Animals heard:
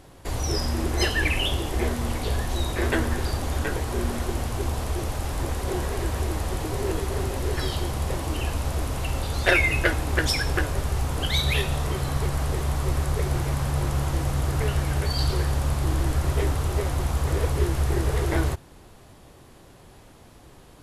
Gray Catbird